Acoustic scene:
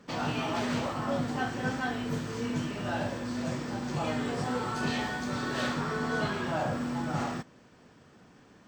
cafe